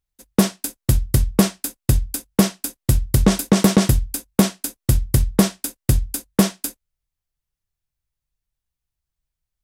just a short drum loop :)